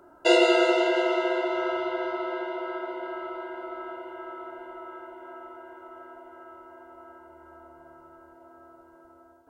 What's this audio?
ride bell3
X-Act heavy metal drum kit. Zildjian Avedis Rock Ride 20". All were recorded in studio with a Sennheiser e835 microphone plugged into a Roland Juno-G synthesizer. Needs some 15kHz EQ increase because of the dynamic microphone's treble roll-off. I recommend using Native Instruments Battery to launch the samples. Each of the Battery's cells can accept stacked multi-samples, and the kit can be played through an electronic drum kit through MIDI.
ride, rockstar, tama, zildjian